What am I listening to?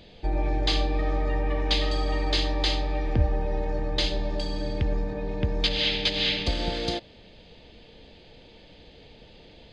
Short loop of an ambient track.
music, electro, ambient, loop, electronic, sample, atmosphere